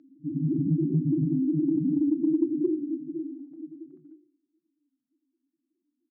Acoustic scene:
subway station